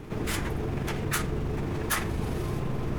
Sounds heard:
fire